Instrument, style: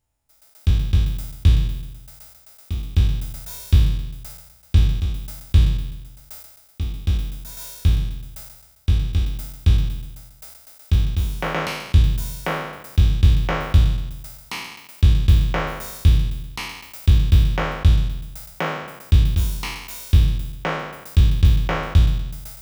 drum kit, funk